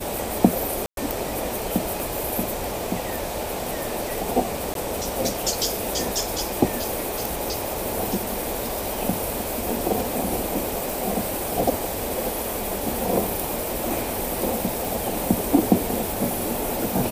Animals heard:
African Emerald Cuckoo, Collared Sunbird